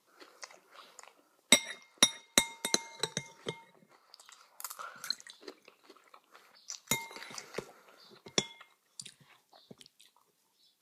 Recording of eating from a small bowl of cereal- done in three and a half minutes. Recorded with a 5th-gen iPod touch. Edited with Audacity.